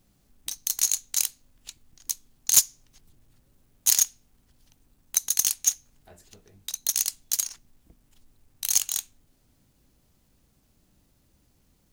Poker chips stacking: clay on clay, poker chip stacking, clay chips falling onto each other. Sharp sound, slight reverb. Recorded with Zoom H4n recorder on an afternoon in Centurion South Africa, and was recorded as part of a Sound Design project for College. A stack of poker chips was used
casino, clay, owi, poker, poker-chips, stacking